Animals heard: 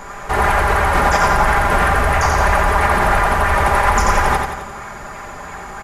Hooded Warbler